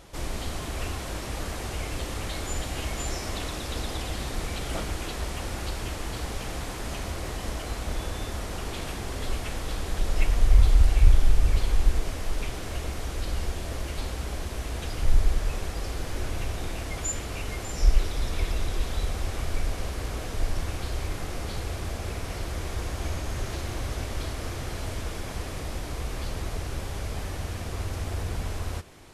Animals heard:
Common Grackle, Song Sparrow